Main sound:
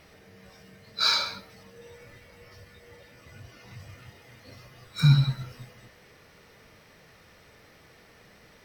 sigh